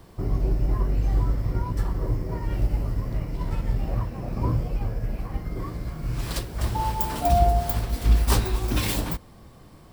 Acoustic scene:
elevator